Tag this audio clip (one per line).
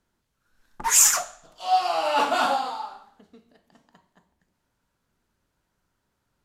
shiver
nails